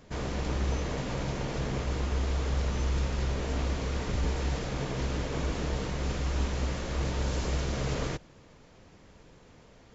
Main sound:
fan